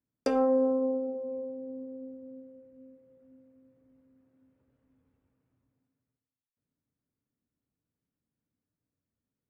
single string plucked medium-loud with finger, allowed to decay. this is string 15 of 23, pitch C4 (262 Hz).